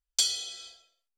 Drum kit sampled direct to my old 486DX no processing unless labeled. I forget the brand name of kit and what mic i used.
kit, drum